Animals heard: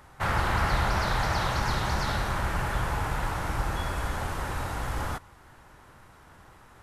Ovenbird